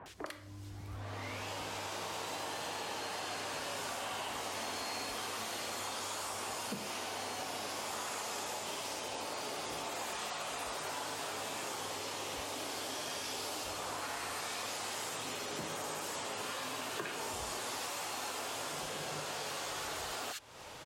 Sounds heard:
vacuum cleaner